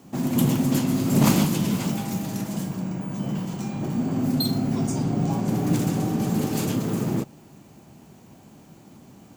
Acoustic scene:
bus